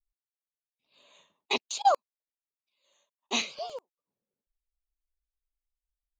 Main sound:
sneeze